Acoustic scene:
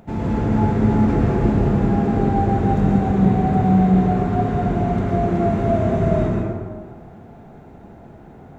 subway